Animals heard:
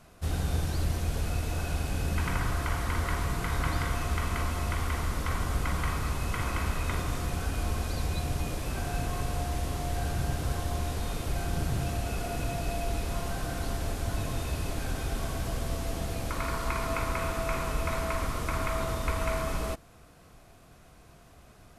Yellow-bellied Sapsucker